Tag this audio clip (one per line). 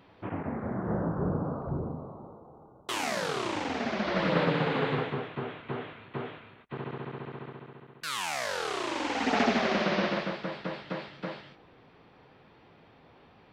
losing
wrong
fail
error
mistake
downward
chop
glitch
shift
pitch
scratch
gameover
game-over
freaky